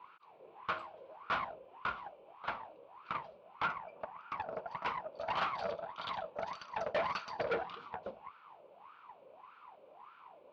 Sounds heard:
door open close, footsteps, keychain